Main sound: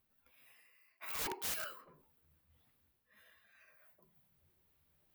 sneeze